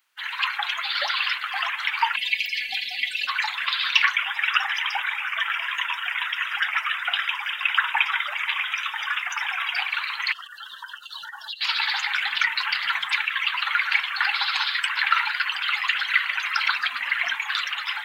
A stereo field-recording of a wooded mountain stream. Rode NT-4 > FEL battery pre-amp > Zoom H2 line in.
ambiance, ambience, birds, brook, field-recording, gurgle, mountain, mountain-stream, nant, nant-y-mynydd, stereo, stream, tarn, water, xy